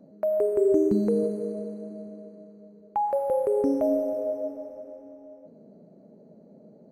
Pleasant pluck with reverb
88-bpm, loop, melodic, pleasant, pluck, sinus